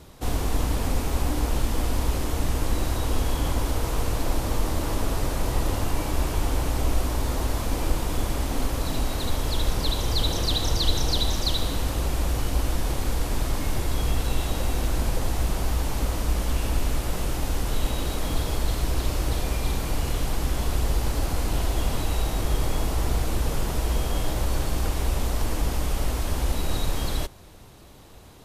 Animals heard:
Black-capped Chickadee, Hermit Thrush, Ovenbird